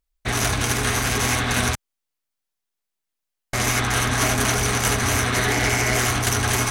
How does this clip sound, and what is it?
machine metal vibrating grinding drilling hole maybe
vibrating, grinding, hole, drilling, machine, metal